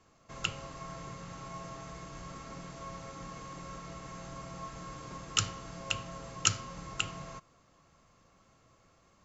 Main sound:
valve